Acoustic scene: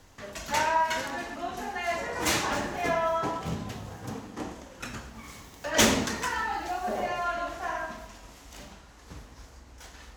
crowded indoor